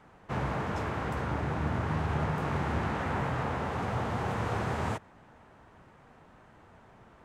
Recorded outside Louisville city hall next to the courthouse. Recorded around 9am on 1/30/2018. Recorded with a Sound Devices MixPre-3 with two Rode NT5's in a X-Y setup at an angle to emphasize the sound of footsteps on the sidewalk.